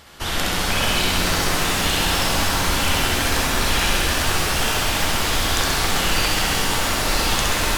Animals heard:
Eastern Wood pewee, Red-eyed Vireo